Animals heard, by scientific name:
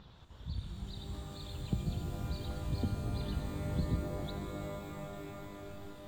Neotibicen tibicen